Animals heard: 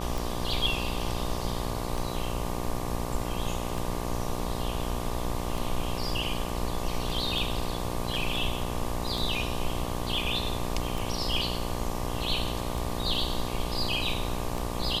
Ovenbird, Red-eyed Vireo